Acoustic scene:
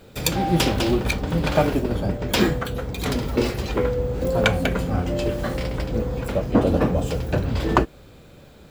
restaurant